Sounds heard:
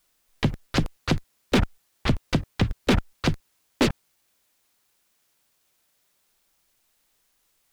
scratching (performance technique), musical instrument, music